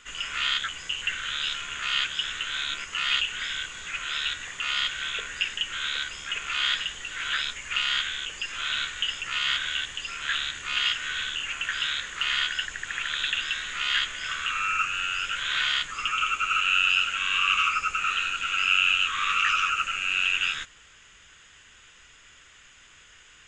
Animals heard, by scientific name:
Boana bischoffi, Dendropsophus nahdereri, Leptodactylus latrans, Scinax perereca, Sphaenorhynchus surdus